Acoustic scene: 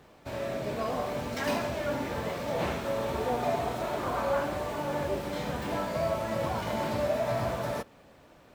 restaurant